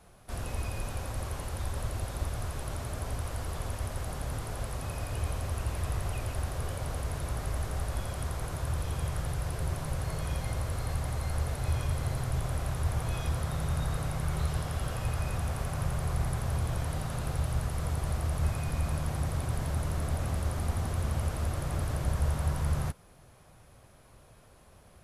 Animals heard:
Blue Jay